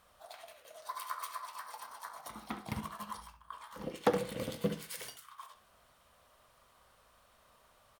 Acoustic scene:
restroom